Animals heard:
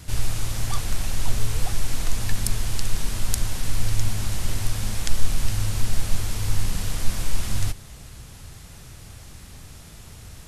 Hawaiian Petrel